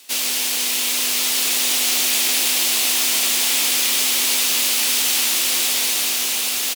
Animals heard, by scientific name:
Chorthippus vagans